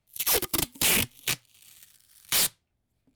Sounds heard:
packing tape and duct tape, domestic sounds and home sounds